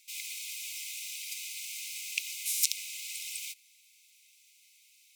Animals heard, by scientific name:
Poecilimon elegans